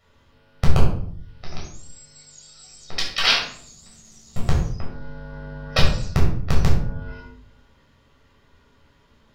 Mute Synth Clicking 008
Small clicking sounds from the Mute Synth.
Actually one of the best 'clicking' samples from the Mute Synth. - Many tiny varied sounds in here, if this is your thing.
Should be good raw material for musical genres such as glitch.
Mute-Synth, click, clicking, electronic, glitch, noise